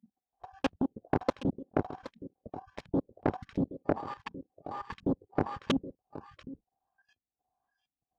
Mangled drum loop from a circuit bent kid's keyboard. Snares are majorly glitched.
bent, circuit, circuitbent, drumloop, glitch